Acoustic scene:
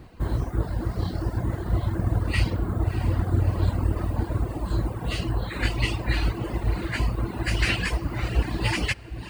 park